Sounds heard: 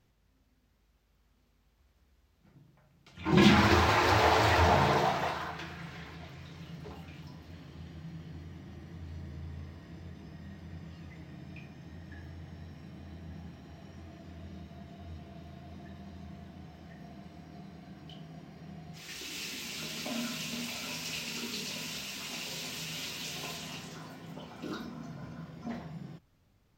running water, toilet flushing